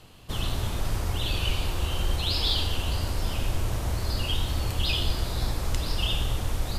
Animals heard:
Red-eyed Vireo, Scarlet Tanager